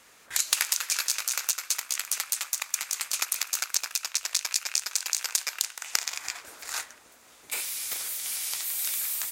Shaking spray box and spraying
Shaking a box of paint spray and spraying.
a, box, graffiti, paint, shaking, spray, spraybox, spraying